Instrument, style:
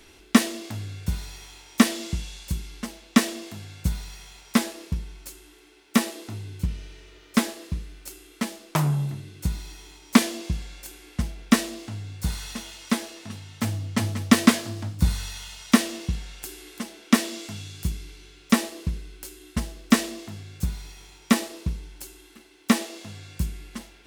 drum kit, rock